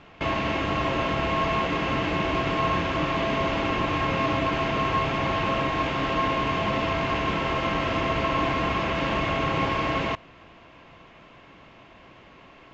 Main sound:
fan